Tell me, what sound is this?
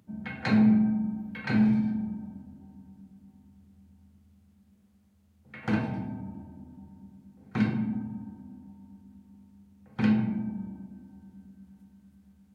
Metallic bass perc
Using a bench vise in a smithy getting bass heavy ambient sounds.
ambient, R, smithy, Roland, ntg3, bass, R26, industrial, vise, de